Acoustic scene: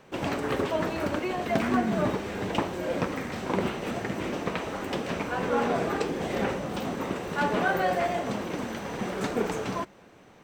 subway station